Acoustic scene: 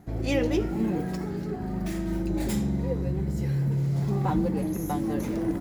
crowded indoor